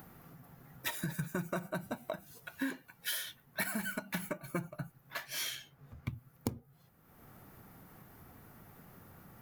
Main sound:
laughter